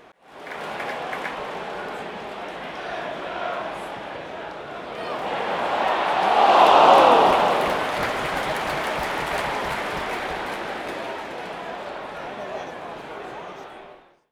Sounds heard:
cheering, human group actions